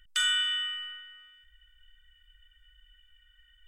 A chord I recorded on my glockenspiel using a Blue Snowball iCE microphone
bells, chime